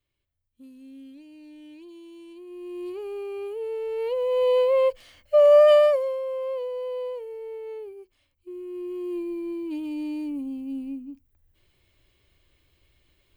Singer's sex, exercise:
female, scales